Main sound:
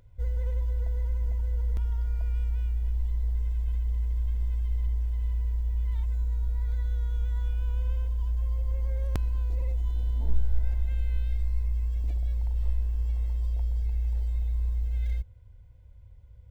mosquito